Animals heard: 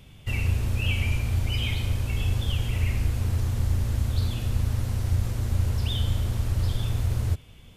American Robin, Red-eyed Vireo